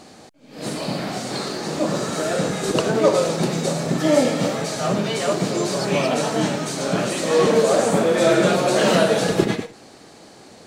paisaje sonoro ambiente del gym
Sónido del ambiente del gimnasio, en la facultad de las Ciencias del deporte (Edificio D) UEM, Villaviciosa de Odón.